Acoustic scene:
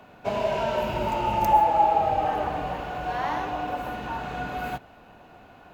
subway station